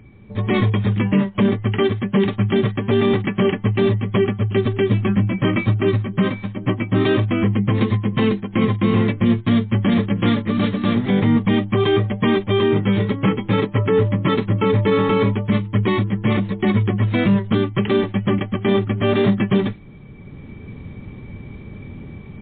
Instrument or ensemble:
acoustic guitar